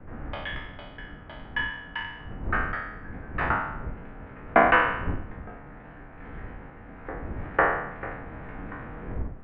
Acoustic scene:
kitchen